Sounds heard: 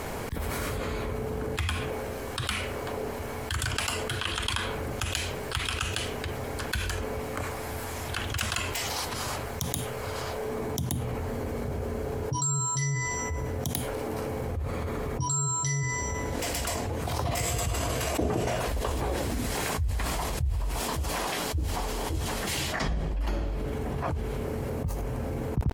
door open close, footsteps, keyboard typing, phone ringing